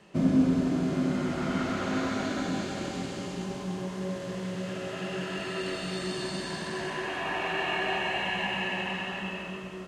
sound from home to horror soundscape
sounds from home manipuleret with audacity effects and paulstretch.
horror, spooky, horror-effects, scary, creepy, horror-fx